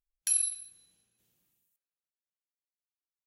Nail Drop 008
Iron Nail dropped on Metal Stage weights... Earthworks Mic... Eq/Comp/Reverb